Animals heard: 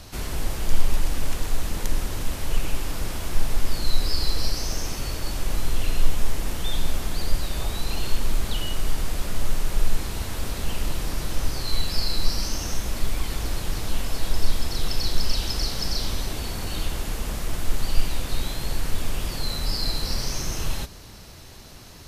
Black-throated Blue Warbler, Black-throated Green Warbler, Eastern Wood pewee, Ovenbird, Red-eyed Vireo